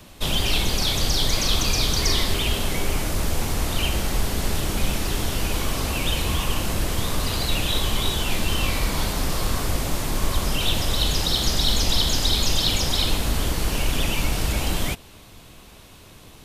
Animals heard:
Common Raven, Ovenbird, Red-eyed Vireo, Rose-breasted Grosbeak, Veery